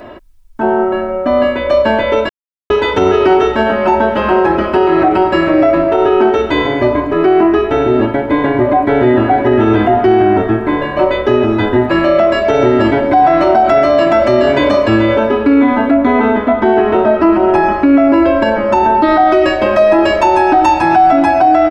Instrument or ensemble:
solo piano